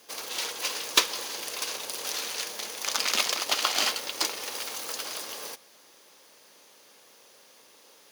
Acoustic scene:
kitchen